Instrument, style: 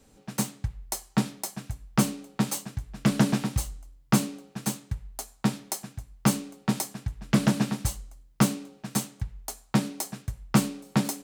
drum kit, funk